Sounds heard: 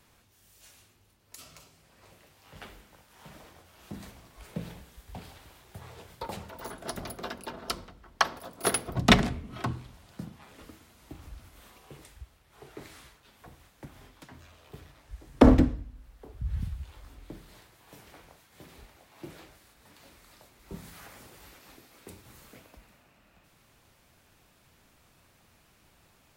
door open close, footsteps, keychain